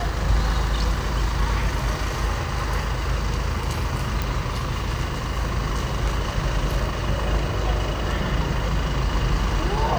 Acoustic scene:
residential area